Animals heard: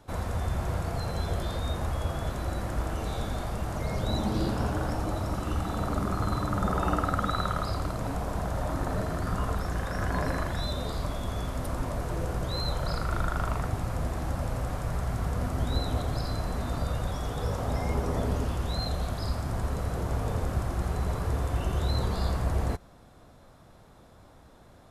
American Goldfinch, Common Grackle, Eastern Phoebe, Red-winged Blackbird